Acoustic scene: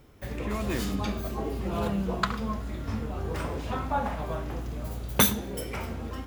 restaurant